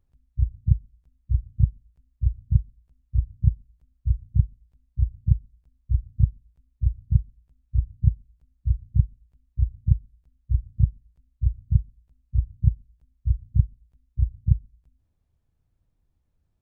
Human heartbeat, almost 70 beats per minute.